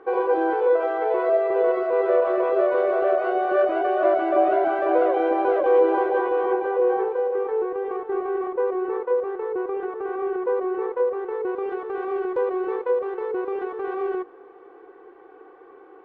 portamento-MIX
Synth sound created in ICHI. 124 bpm
These loops were created for a track which was a collab with AlienXXX for the Thalamus Lab 'Open collaboration for the creation of an album'
This sample was created by AlienXXX who used audacity to tranform the original samples into this beautiful mix.